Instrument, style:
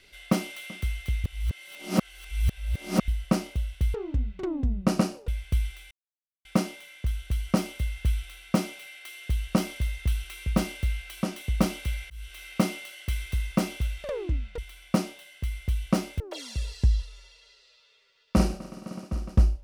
drum kit, rock